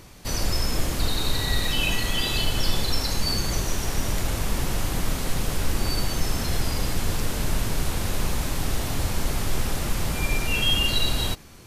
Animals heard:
Hermit Thrush, Winter Wren